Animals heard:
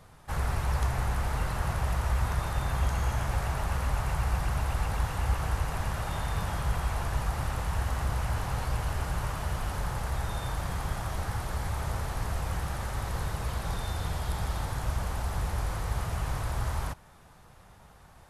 Black-capped Chickadee, Northern Flicker